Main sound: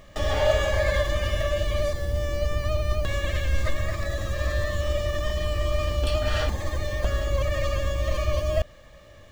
mosquito